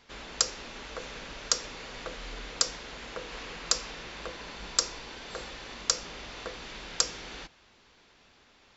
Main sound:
valve